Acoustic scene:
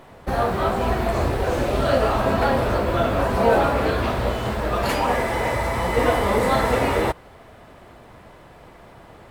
cafe